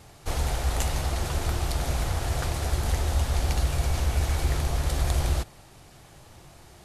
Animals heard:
Tufted Titmouse